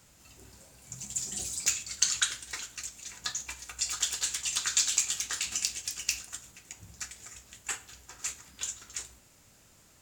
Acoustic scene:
restroom